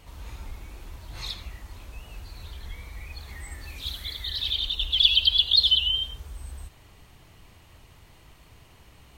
Cheshire Garden May 2020
Joyful birdsong in a cheshire garden during lockdown 2020
nature, lockdown, spring, birds, birdsong